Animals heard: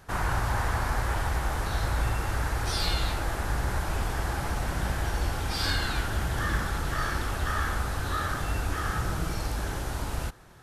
American Crow, Gray Catbird